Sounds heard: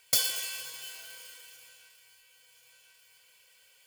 hi-hat, cymbal, percussion, musical instrument, music